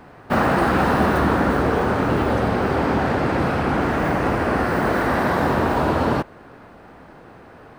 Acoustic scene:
residential area